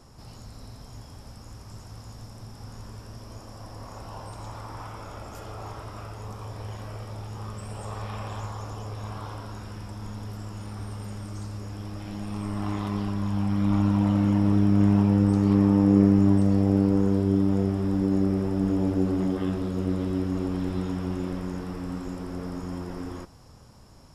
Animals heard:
Tufted Titmouse